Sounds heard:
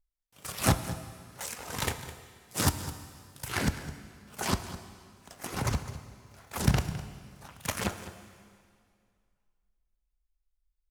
tearing